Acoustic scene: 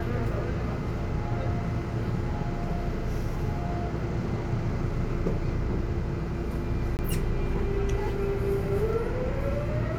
subway